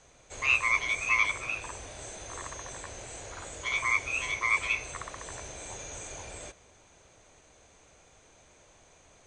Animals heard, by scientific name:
Boana albomarginata, Phyllomedusa distincta